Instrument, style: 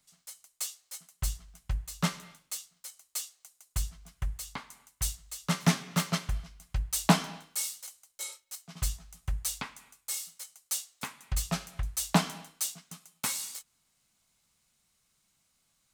drum kit, funk